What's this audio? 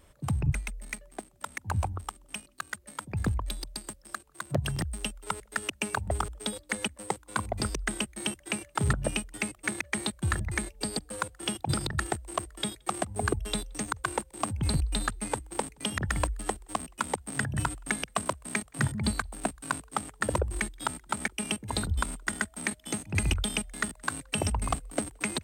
synthesizer processed samples